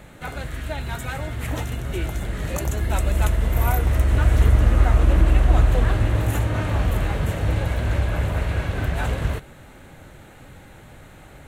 udelnaya markt
At the Fleamarket close to Udelnaya Station in St.Petersburg, Russia.
flea-market, market, raining, russia